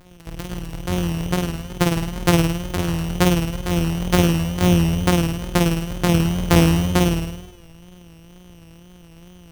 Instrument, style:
drum kit, punk